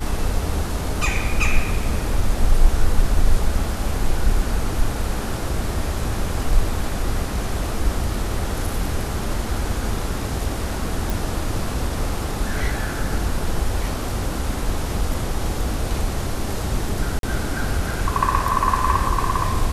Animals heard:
American Crow, Red-bellied Woodpecker, unidentified bird